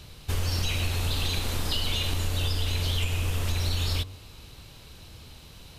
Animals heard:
American Robin, Red-eyed Vireo